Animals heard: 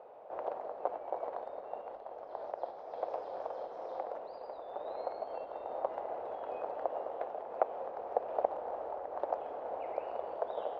Eastern Wood pewee, Hermit Thrush, Ovenbird, Scarlet Tanager